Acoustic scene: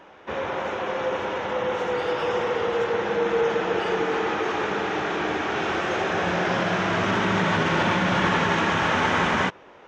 subway station